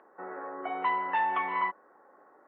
My Casio synth piano with distortion and echo applied. An excerpt from a longer recording.